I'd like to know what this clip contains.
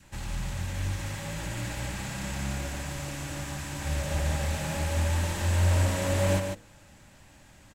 Reault 19 driving 2
Additon to the other recording, contains start / stop / idle and some more acceleration through gears and coast down to idle.
19, Renault, driving, hard, revs